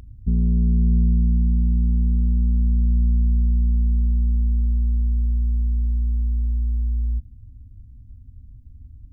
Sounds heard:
bass guitar, guitar, plucked string instrument, musical instrument, music